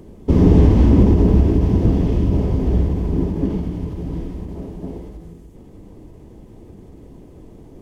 london-aldgate-east-tube-station-train-arrives-and-departs
Stereo recording of a train arriving and departing at Aldgate East tube station, and another train departing on the other track. London Underground trains have rubber wheels and a characteristic kind of rumble. The doors open and close automatically. Faint tannoy announcement in the background, and a couple of electronic warning tones when the doors open and close. Aldgate East station is huge but has a surprisingly 'dry' and 'dead' acoustic so that it is very quiet when the trains have gone.
Recorded on a Zoom H2 recorder, front microphones, 90 degree separation. No amplification or equilisation on this sample.
field-recording, london, london-underground, railway, trains